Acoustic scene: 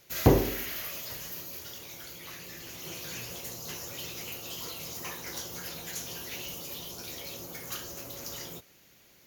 restroom